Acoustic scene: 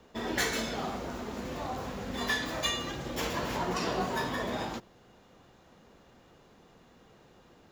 crowded indoor